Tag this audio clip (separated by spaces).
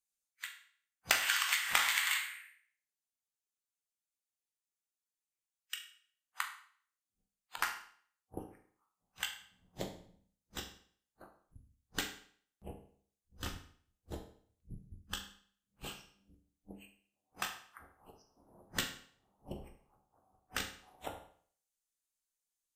climb crutch stairs step walk walking